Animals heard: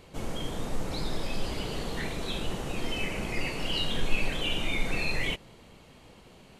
Hawaii Creeper, Red-billed Leiothrix